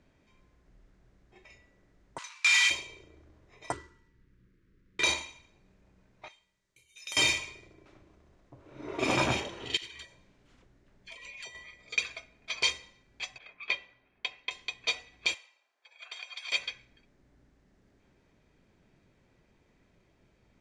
What It Is:
Dropping fork on a plate.
Dropping a utensil on a plate.